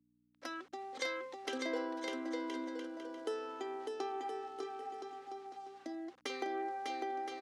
A light ukulele piece. Composed and played by myself. Recorded in Audacity with a Samson C03U Condensor mic.